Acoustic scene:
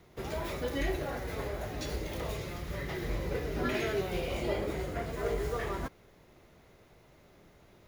crowded indoor